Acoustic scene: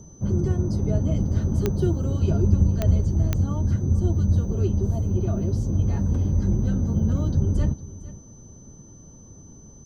car